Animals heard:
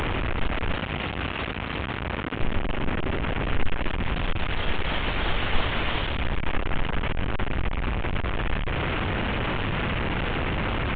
Ovenbird, Yellow-bellied Sapsucker